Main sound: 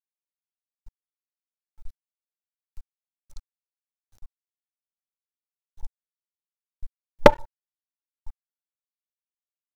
mosquito